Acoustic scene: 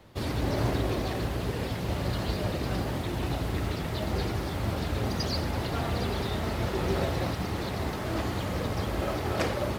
residential area